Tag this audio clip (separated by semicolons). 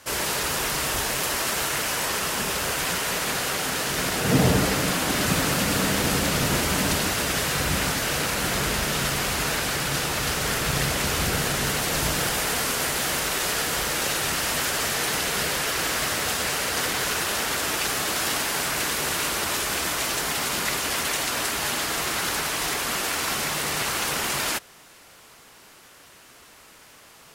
Rain; Storm; Weather; Thunderstorm; Thunder